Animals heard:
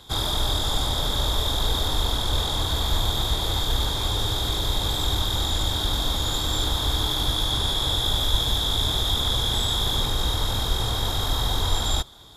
Cedar Waxwing